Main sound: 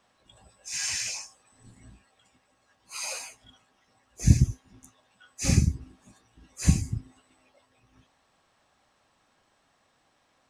sniff